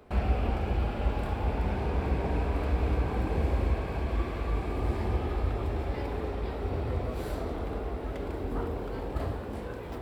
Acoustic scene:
subway station